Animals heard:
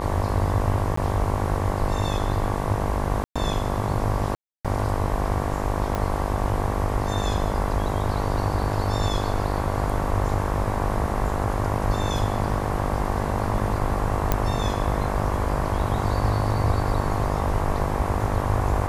American Goldfinch, Blue Jay